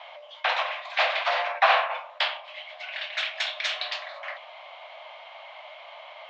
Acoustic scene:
restroom